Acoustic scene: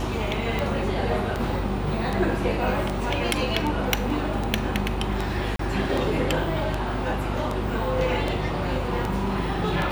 restaurant